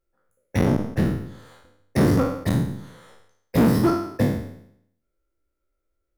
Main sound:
cough